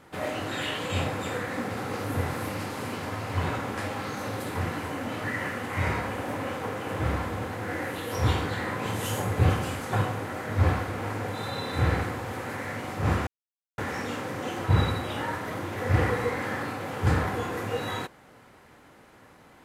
agonda:carnivalist passing out my house
field recording from Agonda